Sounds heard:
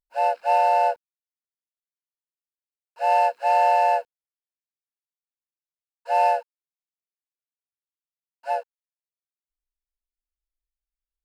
train, rail transport, vehicle